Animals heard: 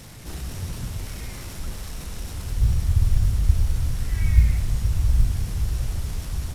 Long-tailed Manakin